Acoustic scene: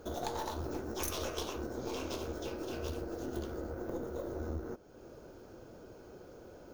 restroom